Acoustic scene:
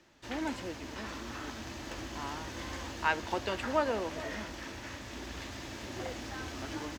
restaurant